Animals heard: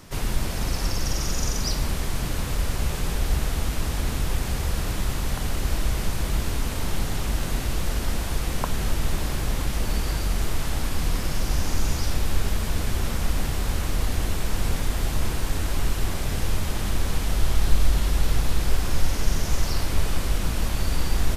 Black-throated Green Warbler, Northern Parula